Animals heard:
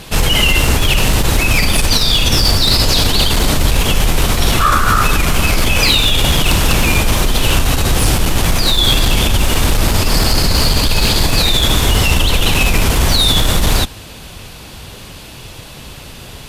American Crow, American Robin, Louisiana Waterthrush, Pine Warbler, Red-winged Blackbird, Tufted Titmouse